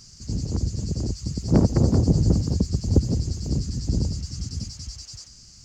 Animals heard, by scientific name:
Lyristes plebejus